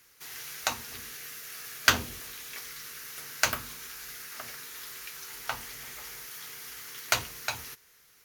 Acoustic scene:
kitchen